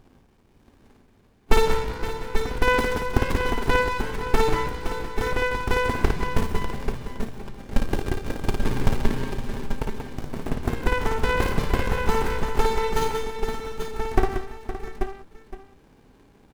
Mandolin for a sad piece I used for a book on tape. I played the instrument into a high quality mono mic with a preamp, then added some reverb.